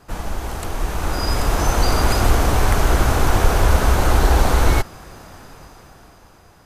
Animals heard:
Hermit Thrush, Unknown